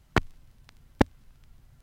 Short clicks and pops recorded from a single LP record. I carved into the surface of the record with my keys and then recorded the needle hitting the scratches.
analog, glitch